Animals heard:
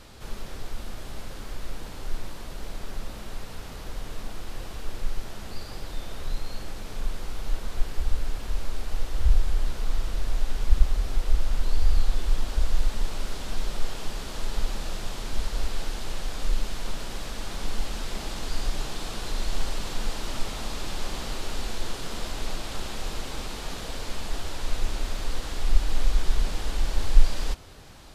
Eastern Wood pewee